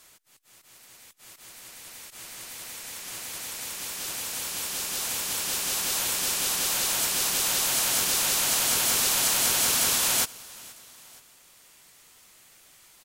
Organic or industrial noise effect... All sounds were synthesized from scratch.
insects, sfx, fx, minimal, hollow, raw, minimalistic, noise, dry, atmosphere, silence